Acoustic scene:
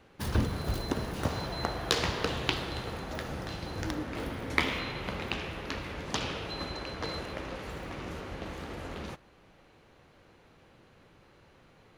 subway station